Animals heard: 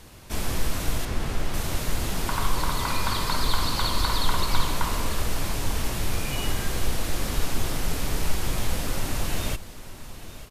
Ovenbird, Wood Thrush, Yellow-bellied Sapsucker